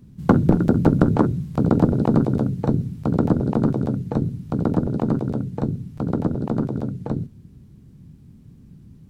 Short rhytms. Drumlike instruments.